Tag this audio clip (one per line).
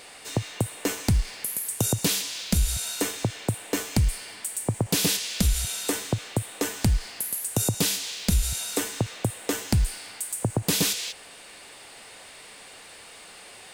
beat
braindance
drum-loop
electronica
free
idm